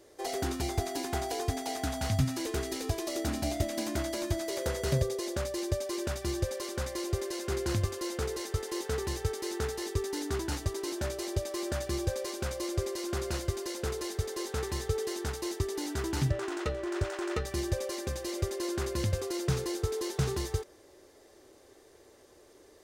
first track made with renoise sequencing hardware. drums are from yamaha rx11v. fun lil jam
303, acid, bells, braindance, dance, electro, electronic, fun, happy, hardware, jam, jump, loop, magical, mc505, oldschool, rave, renoise, rephlex, rx11, spiderlips, synth, techno, upbeat, wisp, x0xb0x